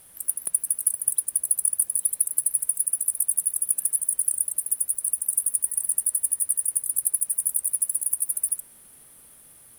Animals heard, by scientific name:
Decticus albifrons